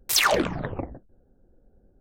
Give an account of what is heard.
Laser water gun shot.